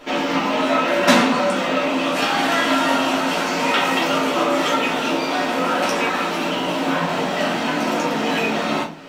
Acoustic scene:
cafe